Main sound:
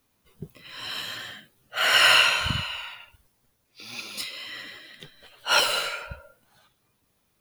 sigh